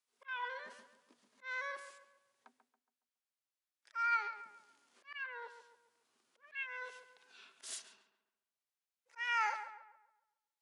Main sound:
cat meow